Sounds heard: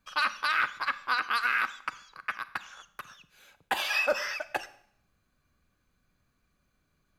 laughter, cough, human voice, respiratory sounds